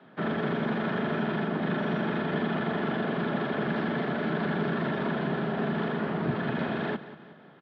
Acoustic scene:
street